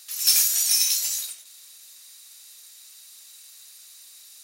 Digging Coins #3
metallic, metal, pieces, coins, glass, broken, agaxly